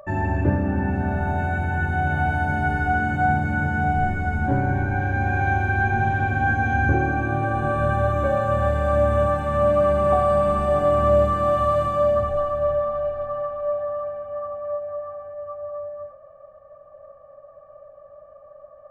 BCO - Äitienpäivä '22
Melodic piano, textured strings, and ethereal vocals.
ambience, ambient, atmosphere, calm, cinematic, drifting, ethereal, harmonic, melodic, new-age, piano, relaxing